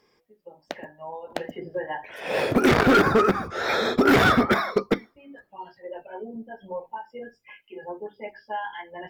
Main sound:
cough